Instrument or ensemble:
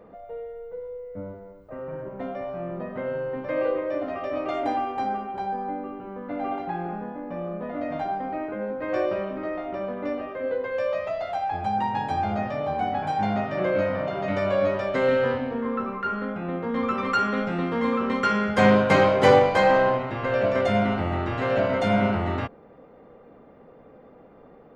solo piano